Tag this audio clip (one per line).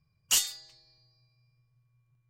Clash
Hit
Medieval
Swing
Weapon